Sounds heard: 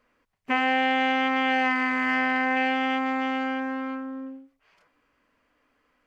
wind instrument and woodwind instrument, musical instrument, music